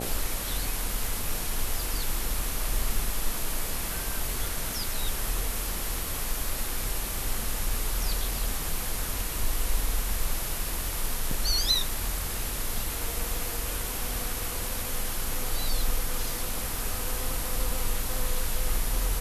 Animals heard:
Eurasian Skylark, Hawaii Amakihi